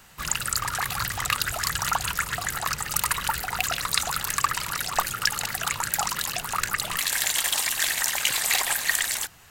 Morphagene Waterfall Reel
The latest in our series of Noise Reels for the Morphagene, this is a collection of waterfall sounds captured with a Zoom H6 from a variety of locations along Skinny Dip Falls in western North Carolina.
The Splices on the Reel have been arranged in terms of intensity: starting with a tiny drip and ending with a massive roar.
Experiment and have fun!
Other Reels in our Noise series: